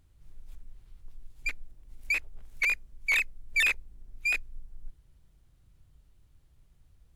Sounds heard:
wild animals, animal